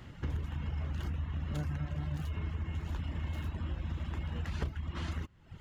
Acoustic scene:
park